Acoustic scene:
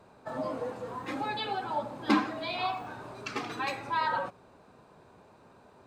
cafe